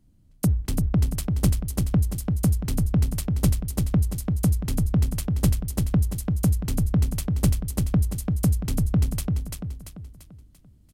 It was unbelievably: little needle star dance burned my heart. Op-z mix
alien, astro, cosmos, dance, dream, edm, effect, electro, electronic, fun, future, groovy, idm, laser, music, sci-fi, soundesign, soundtrack, space, spaceship, synth